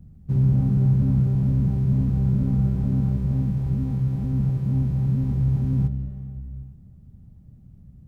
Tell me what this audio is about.
Space Pad
Created by layering strings, effects or samples. Attempted to use only C notes when layering. Strings with layered synth, bass, and a kind of sci-fi pulse.
Bass, Effect, Layered, Sci-Fi, Strings, Synth